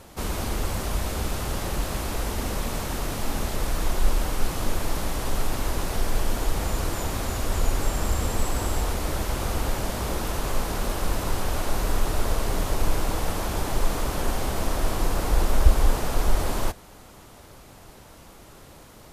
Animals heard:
Golden-crowned Kinglet